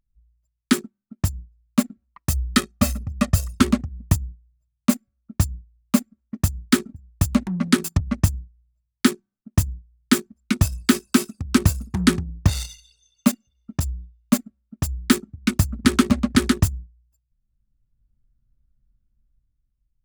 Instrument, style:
drum kit, funk